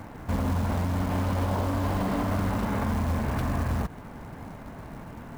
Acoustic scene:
residential area